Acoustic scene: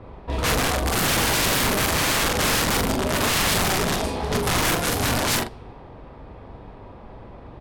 crowded indoor